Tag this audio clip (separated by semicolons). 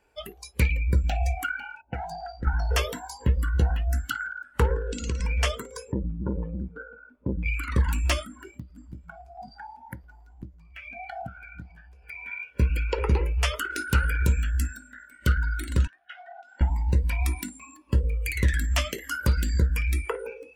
beat; drum; electro; loop